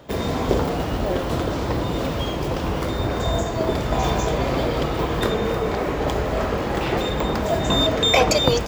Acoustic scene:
subway station